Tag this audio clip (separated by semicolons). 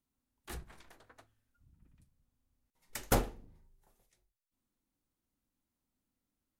wooden; door; close; opening; doors; wood; closing; open